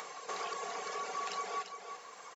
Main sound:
pump